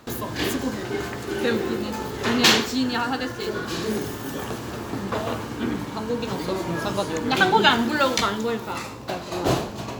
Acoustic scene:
restaurant